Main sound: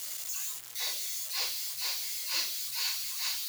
sniff